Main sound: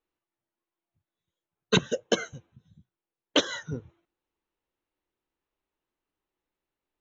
cough